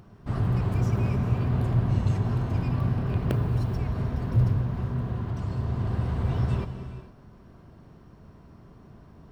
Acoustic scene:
car